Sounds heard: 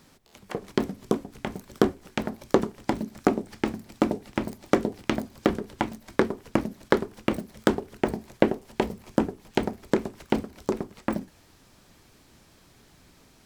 run